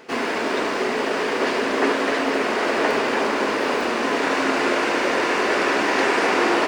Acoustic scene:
street